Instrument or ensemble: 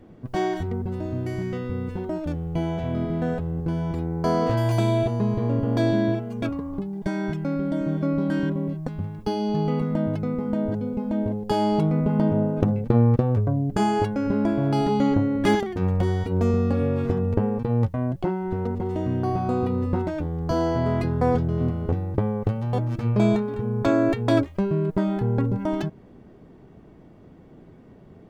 acoustic guitar